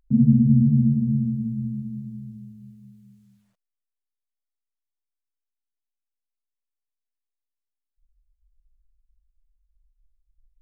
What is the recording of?
Retro ufo fly by
synthetized in serum
sci-fi, sine, upanddown